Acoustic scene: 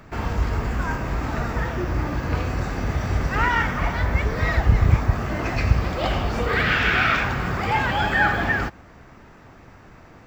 park